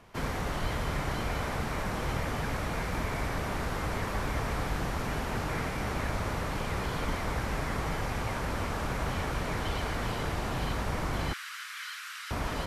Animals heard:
Bronze-winged Parrot